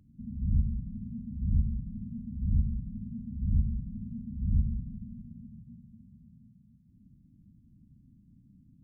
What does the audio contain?
Mixdown whoosh
A synthetic sound made in response to a sample request by Jermah.